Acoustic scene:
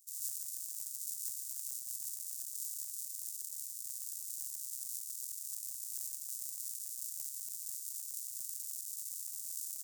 subway